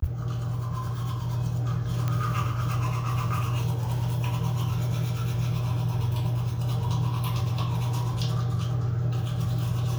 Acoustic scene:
restroom